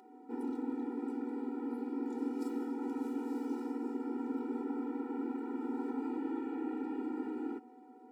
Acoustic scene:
car